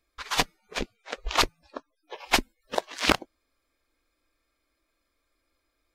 moving stuff and my mic around